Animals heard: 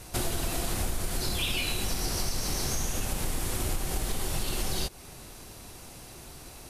Black-throated Blue Warbler, Ovenbird, Red-eyed Vireo